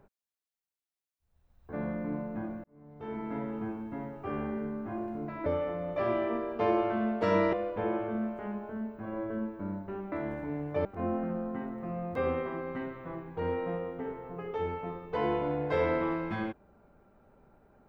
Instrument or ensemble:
solo piano